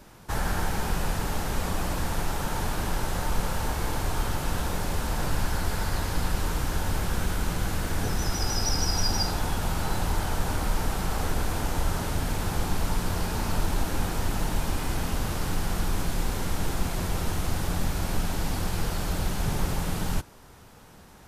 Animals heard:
Hermit Thrush, Yellow-rumped Warbler